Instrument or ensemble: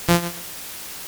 triangles